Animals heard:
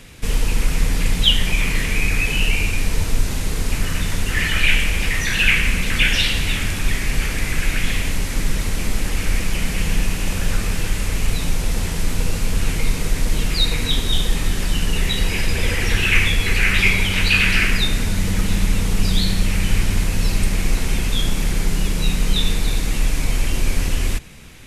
Apapane, Hawaii Akepa, Omao, Red-billed Leiothrix